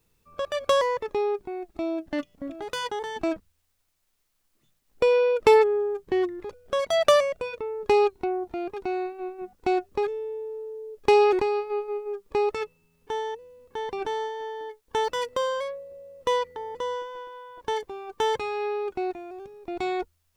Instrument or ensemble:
acoustic guitar